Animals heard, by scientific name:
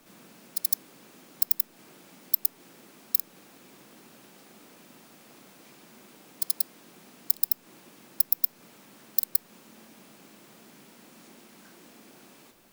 Barbitistes serricauda